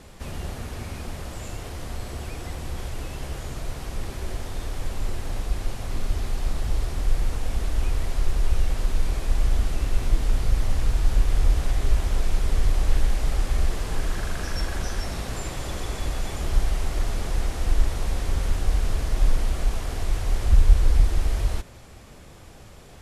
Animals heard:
American Robin, Song Sparrow, unidentified bird